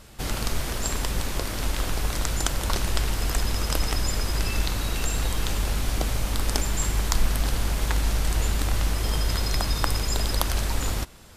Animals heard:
Dark-eyed Junco, Hermit Thrush